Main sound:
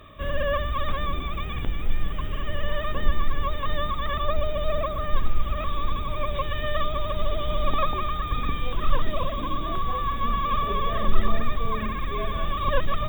mosquito